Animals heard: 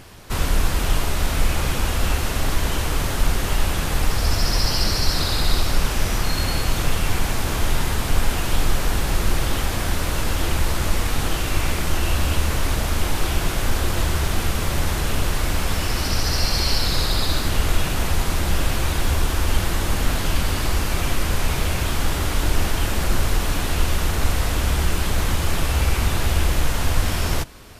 American Robin, Black-throated Green Warbler, Pine Warbler